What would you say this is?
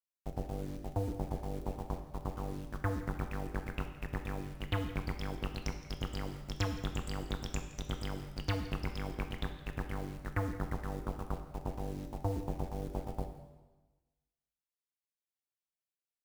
LD Acid
Created and formatted for use in the Make Noise Morphagene by Lewis Dahm.
A simple acid bassline with resonance modulation, created in the TT-303 BassBot.
303, acid, bass-bot, bassbot, lewis-dahm, mgreel, morphagene, resonance, tt-303, tt303